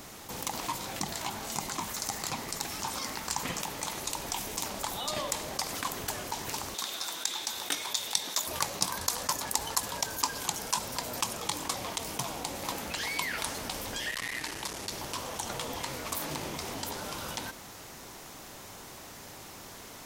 horse walking on paving stones, some voices in background. Recorded with Edirol R09, internal mics
city, cobble, field-recording, horse-cart